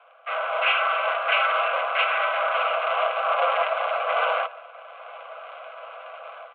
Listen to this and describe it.
Christmas Bells Athens
Walking around Athens on Christmas Eve.